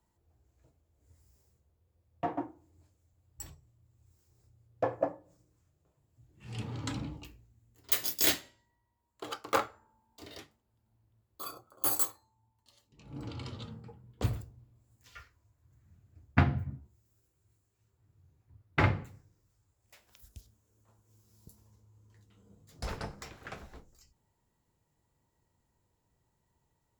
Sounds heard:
cutlery dishes, wardrobe drawer open close, window open close